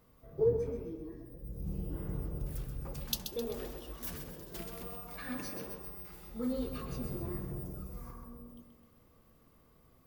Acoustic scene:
elevator